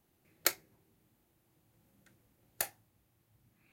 Interruptor SFX
Efecto de sonido generado al encender y apagar un interruptor de luz, capturado con un micrófono electret. Es ideal para trabajos de producción audiovisual en el acompañamiento de escenas visuales.
swich, sfx, sound, soundeffect, fx